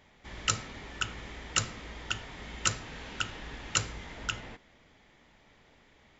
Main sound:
valve